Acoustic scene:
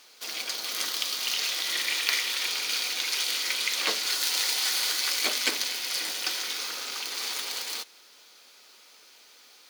kitchen